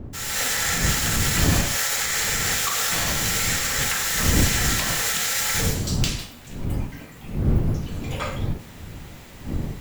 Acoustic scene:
restroom